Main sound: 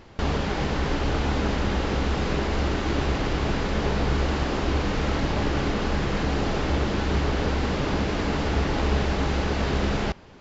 fan